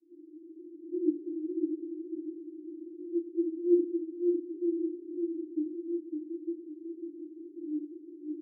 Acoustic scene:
crowded indoor